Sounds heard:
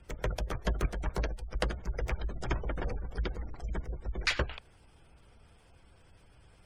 computer keyboard, typing, domestic sounds and home sounds